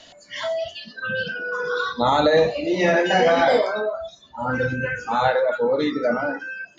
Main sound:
sigh